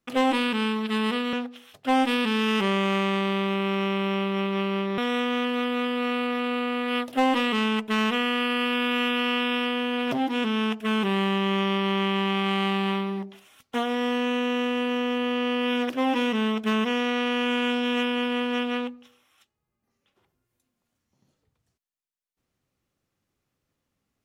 fiddling sop 1
my sax player friend played a few things for me and so i sampled parts of them (fairly long parts) to share.
used a sm57 about 3 inches away from the barrel
saxophone, soprano, fiddling